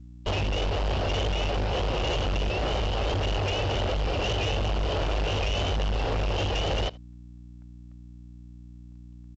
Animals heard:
Swamp Sparrow